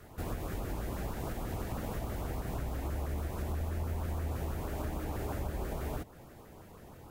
car-by series, bformat, whoosy
Series of car/truck/bus passes recorded on the side of a night time city street. At :21 two guys on bikes with a boombox pass - one of the weirdest sounding things I've recorded.
Ambisonic b-format recording recorded with the Coresound Tetramic in Pittsburgh, PA. *NOTE: you will need to decode this b-format ambisonic file with a plug-in such as the (free)SurroundZone2 which allows you to decode the file to a surround, stereo, or mono format. Also note that these are FuMa bformat files (and opposed to Ambix bformat).
ambisonic, b-format, carby